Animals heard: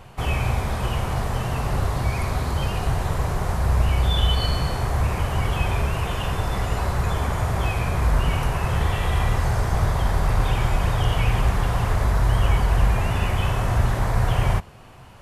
American Robin, Wood Thrush